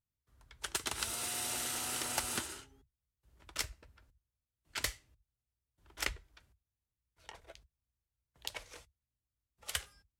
Polaroid Foley
3 shots and some foley here - i plugged a cassette in, took out and made some random sounds. Enjoy.
camera, shutter, photography, polaroid